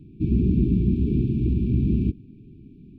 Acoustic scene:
subway